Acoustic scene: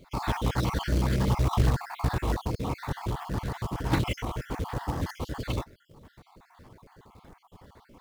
residential area